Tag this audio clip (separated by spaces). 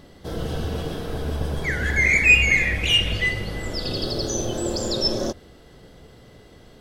recording birds field